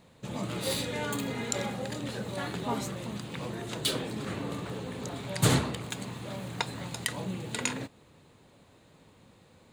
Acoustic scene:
crowded indoor